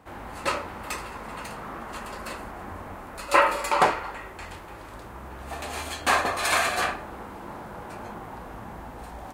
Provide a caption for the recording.
metalworking.handle 5
Worker handled metal sheet.
Recorded 2012-09-30.
builder, construction, noise, repair, rumble